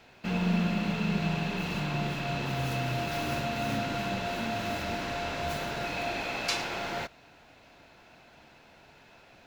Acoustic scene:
subway